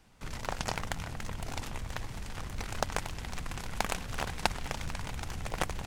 Rain on tent
Starting to rain on Macpac Olympus tent by the shore of Lake King William, Tasmania, 27 Feb 2014, 9.19am. Recorded from inside the tent on a Marantz PMD 661 using a Rode NT55.
camping, Raindrops, tent